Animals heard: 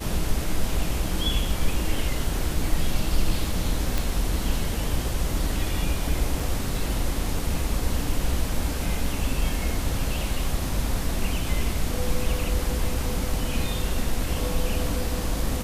Wood Thrush